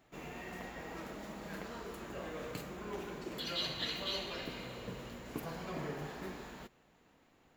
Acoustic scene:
subway station